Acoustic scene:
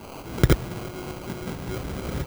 subway